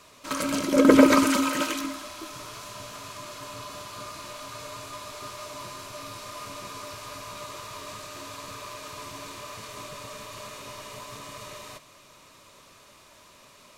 This is a standard toilet flush recorded at the hampton inn in West Jefferson, North Carolina, United States, in May 2010.